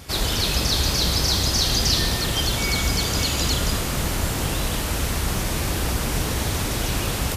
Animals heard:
Hermit Thrush, Ovenbird